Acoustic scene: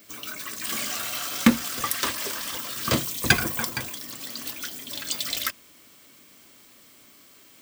kitchen